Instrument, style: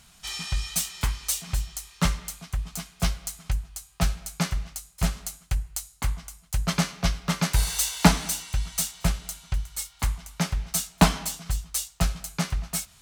drum kit, dance